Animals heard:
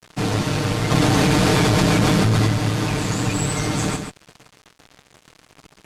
Andean Emerald